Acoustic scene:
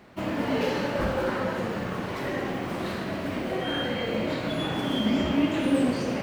subway station